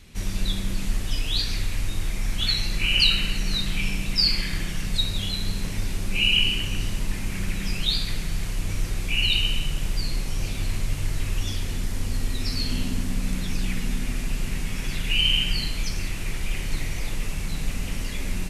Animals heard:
Apapane, Iiwi, Omao